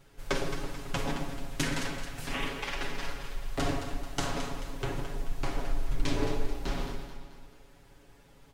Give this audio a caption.
Go down an old woodn spiral staircase (slow)
Footsteps, spiral, staircase, Stairs